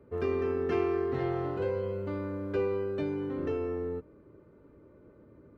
Piano Piece (from Million Words)